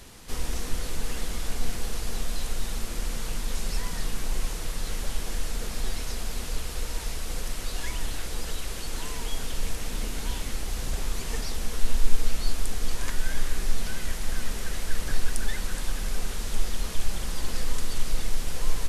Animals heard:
Chinese Hwamei, Erckel's Francolin, Hawaii Amakihi